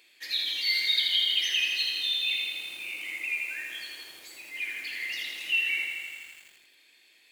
It was 5am in the morning when this blackcap song was recorded in May
2006, using once again the Sharp MD-DR 470H minidisk player and the
Soundman OKM II. Somehow blackcaps seem to be heard all the time this spring in Hanover. What a song!
binaural, blackcap, field-recording, song